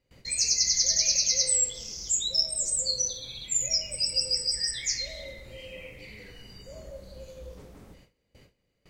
As this wren has its roostingpocket nearby, it is easy to record his song, this time with the build-in microphones of the Zoom H2 recorder.